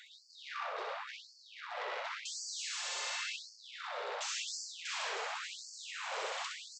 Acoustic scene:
elevator